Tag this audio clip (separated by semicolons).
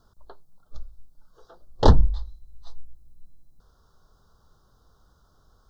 bang; car; close; door; outside; shut